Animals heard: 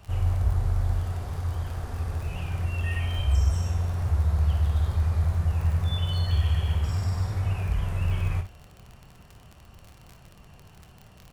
American Robin, Wood Thrush